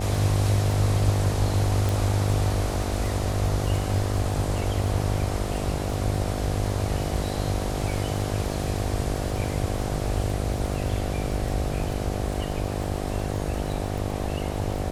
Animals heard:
Gray Catbird